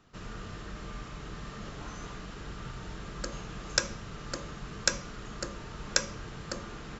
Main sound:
valve